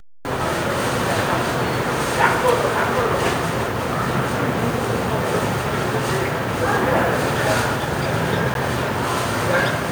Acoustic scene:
residential area